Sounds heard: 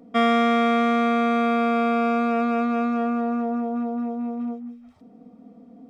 wind instrument and woodwind instrument, musical instrument, music